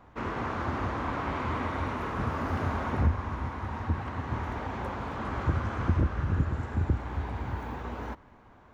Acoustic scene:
street